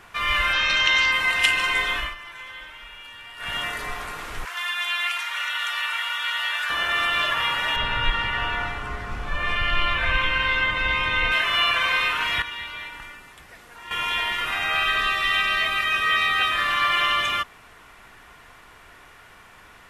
after the may mass120510
12.05.2010: 21.00, Powstancza street, Wilda district in the city of Poznan. The sound of the Mother of God hymn played the trumpet. There was just after the end of May Mass in the Church of Maryi Królowej on the Rynek Wildecki street (Wilda district in Poznan/Poland). I was recording that sound two streets down from the church.
field-recording, trumpet, poznan, poland, religious-sounds, wilda, may-mass, street